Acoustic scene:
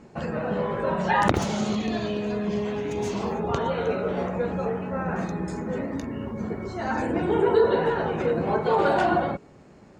cafe